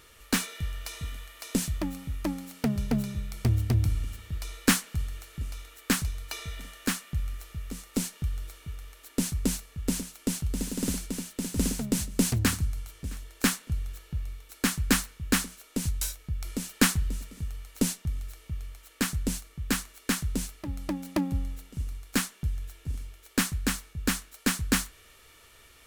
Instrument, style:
drum kit, latin